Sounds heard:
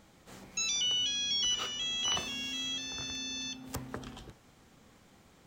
phone ringing